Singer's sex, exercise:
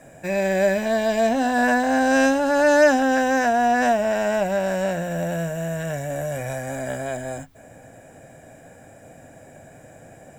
male, scales